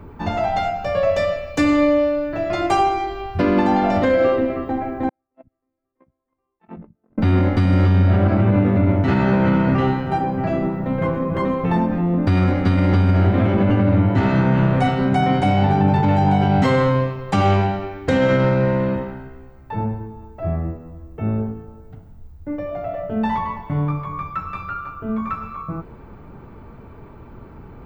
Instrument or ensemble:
solo piano